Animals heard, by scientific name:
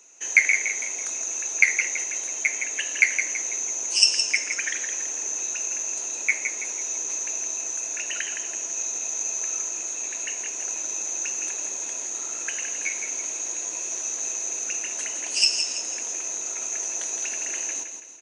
Dendropsophus minutus, Leptodactylus podicipinus, Pithecopus azureus